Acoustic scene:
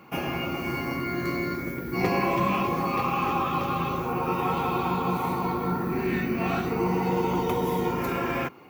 car